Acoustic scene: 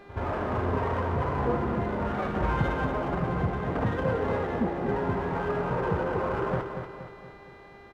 crowded indoor